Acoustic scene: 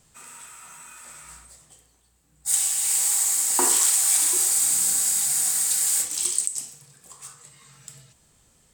restroom